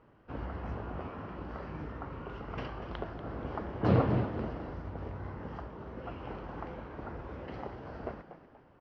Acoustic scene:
residential area